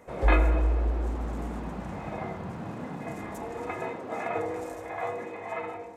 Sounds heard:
wind